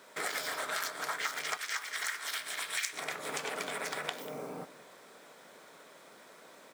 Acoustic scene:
restroom